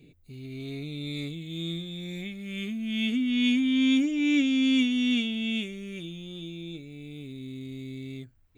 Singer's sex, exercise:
male, scales